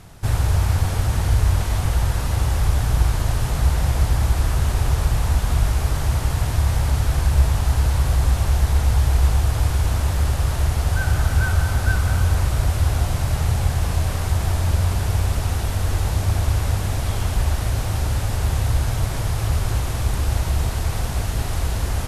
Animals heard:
American Crow